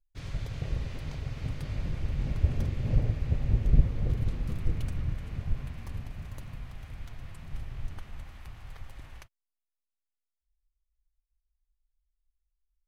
Thunder storm recorded in German truck stop
Sorry for vehicle sounds, camping near Autobahn.
Recorded with Tascam DR05.